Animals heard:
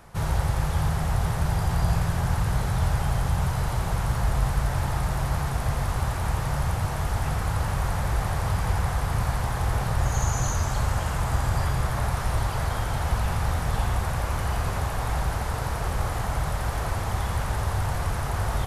Blue-winged Warbler